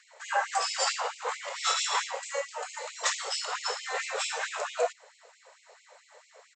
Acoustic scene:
restaurant